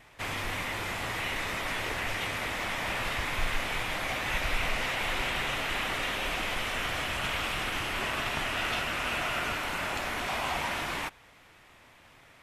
green square ambience 011110
01.11.2010: about 13.40. the general ambience of green square on the corner Krolowej Jadwigi and Gorna Wilda street. sounds of passing by cars, tramways.
ambience, cars, field-recording, green-square, noise, park, poland, poznan, street-traffic, tramways